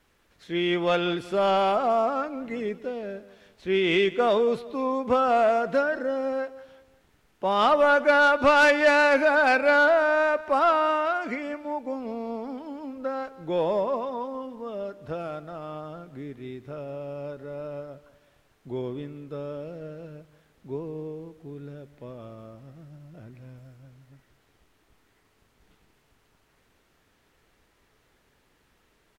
music school india
from indian music school , kerala .recited by mr. mohanan
compmusic, gamaka, hindustani, india, music